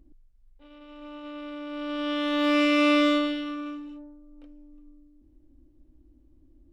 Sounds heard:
bowed string instrument, musical instrument, music